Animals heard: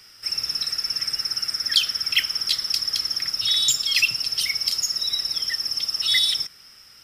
Fork-tailed Drongo